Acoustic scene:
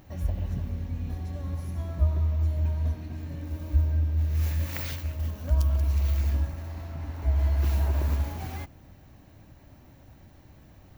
car